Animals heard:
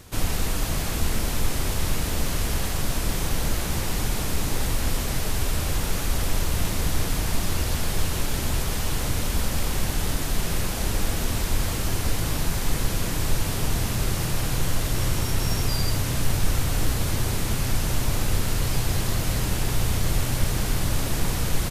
Black-throated Green Warbler